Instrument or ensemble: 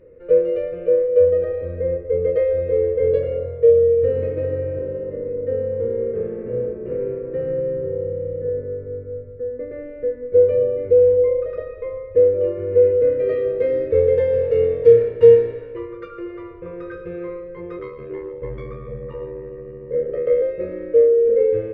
solo piano